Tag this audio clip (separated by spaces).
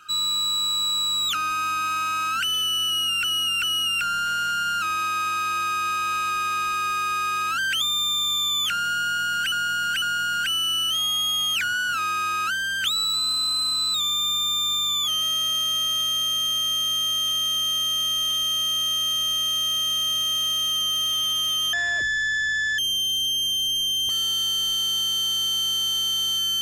beeps harsh high-pitich irritating Mute-Synth-2 Mute-Synth-II